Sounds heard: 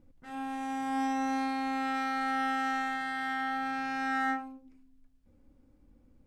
bowed string instrument, musical instrument, music